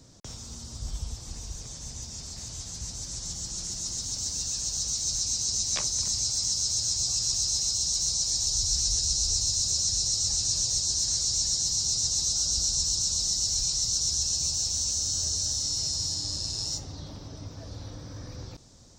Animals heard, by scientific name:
Neotibicen linnei